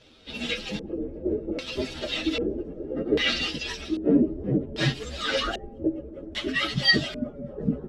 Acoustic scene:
kitchen